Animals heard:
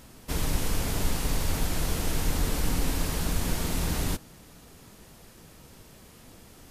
Winter Wren